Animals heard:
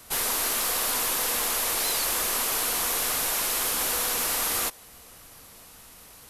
Eurasian Skylark, Hawaii Amakihi